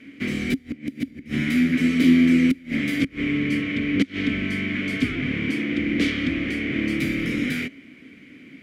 A short clip/loop from one of my original compositions.